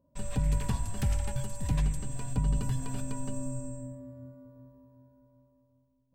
Irridesen Guitar Books Style
ambient, glitch, idm, irene, irried, jeffrey, spaces